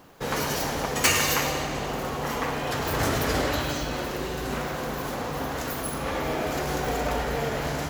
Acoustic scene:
subway station